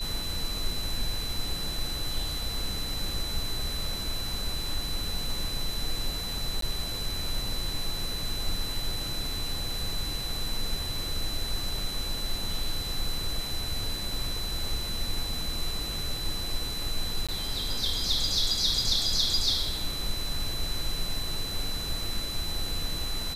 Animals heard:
Blue-headed Vireo, Ovenbird